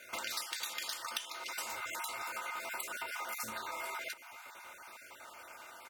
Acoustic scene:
restroom